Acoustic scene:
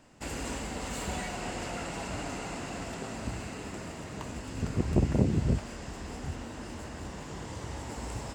street